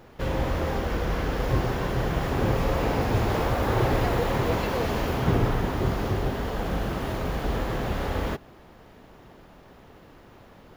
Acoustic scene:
bus